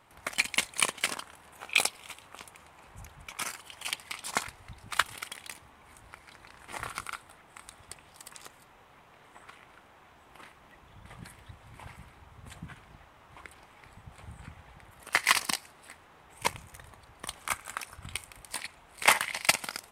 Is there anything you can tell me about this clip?
little spot of ice on a street, in a village in Italy
simply walking on it to record the sound of ice-cracking
Bye
F.